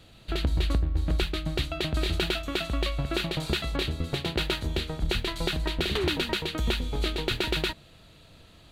The never resting city...
Made with Roland V-drums and microKorg, recorded with WavePad